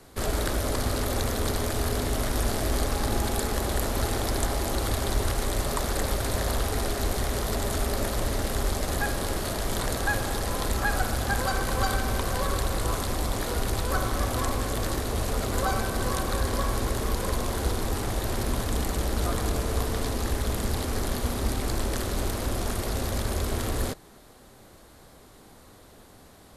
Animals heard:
Canada Goose